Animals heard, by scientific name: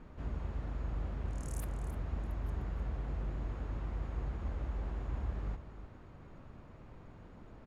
Lluciapomaresius stalii